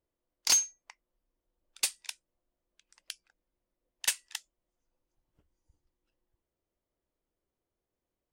Mono recording... reloading an 8mm Valtro mod AP92 Army replica pistol. In order the sounds are: Pulling back the slide, pulling out the mag, placing the mag into the pistol, releasing the slide, pulling the trigger, pulling back the hammer, second trigger pull.
gun, magazine, pistol, reload, trigger, weapon